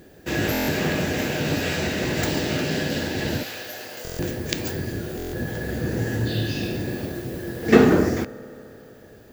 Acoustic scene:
elevator